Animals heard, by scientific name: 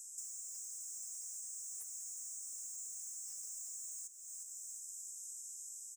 Poecilimon hoelzeli